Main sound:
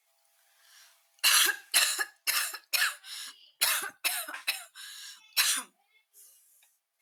cough